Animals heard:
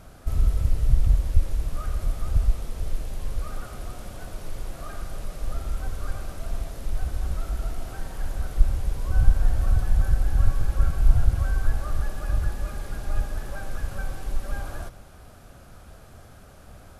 Canada Goose